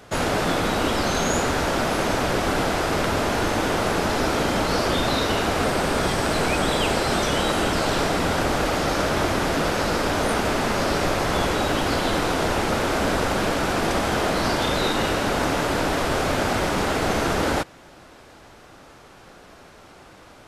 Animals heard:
Buff-throated Saltator, Rufous-breasted Wren